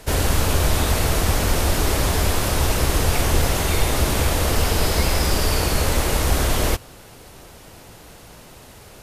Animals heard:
Hermit Thrush, Orange-crowned Warbler